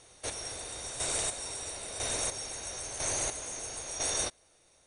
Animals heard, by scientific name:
Boana albomarginata